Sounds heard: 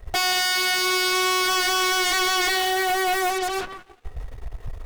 wind instrument and woodwind instrument, musical instrument, music